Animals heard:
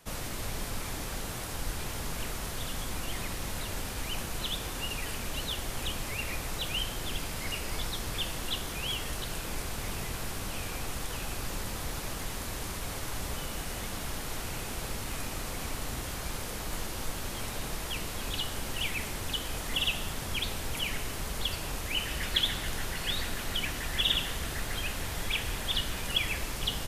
Black-headed Grosbeak, Steller's Jay